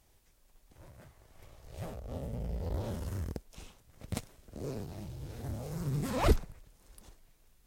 Zipping up my bookbag
backpack, bag, unzip, zip, zipper